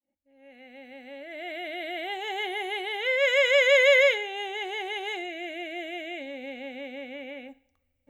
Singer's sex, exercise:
female, arpeggios